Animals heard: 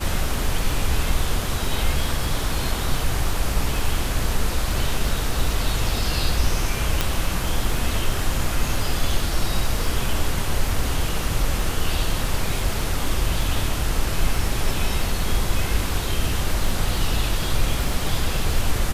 Black-capped Chickadee, Black-throated Blue Warbler, Brown Creeper, Red-eyed Vireo